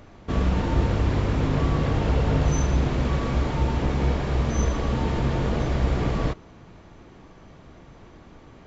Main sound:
fan